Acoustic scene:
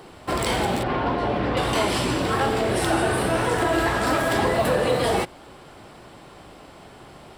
crowded indoor